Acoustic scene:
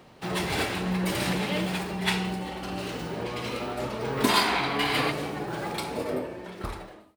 crowded indoor